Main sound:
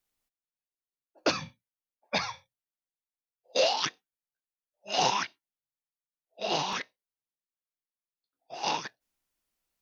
throat clearing